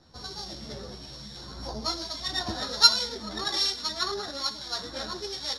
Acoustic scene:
crowded indoor